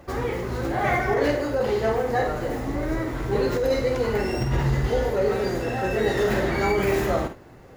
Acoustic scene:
cafe